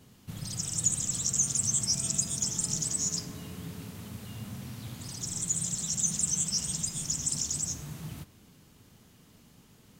20170226 plane.overheading.scrub
An airplane overheads the scrub, with insects buzzing and birds singing in background. Recorded near Arroyo de Rivetehilos (Donana National Park, S Spain) using Audiotechnica BP4025 > Shure FP24 preamp > Tascam DR-60D MkII recorder